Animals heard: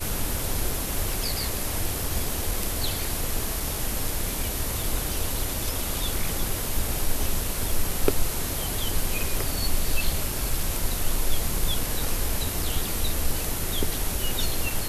Eurasian Skylark